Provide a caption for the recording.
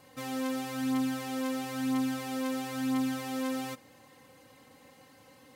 Synth Orchestra 3
This was made the same way as "Synth Orchestra 1" and "Synth Orchestra 2". (aka. combing a bunch of synth samples together.
synth-lead, electronic, synthesizer-lead, saw-wave, analog, sawtooth, synthesizer, synth-pad